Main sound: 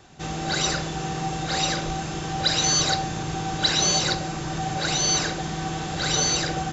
slide rail